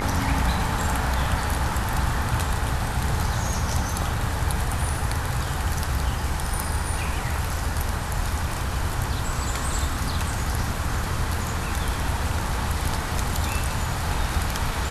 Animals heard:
Common Yellowthroat, Gray Catbird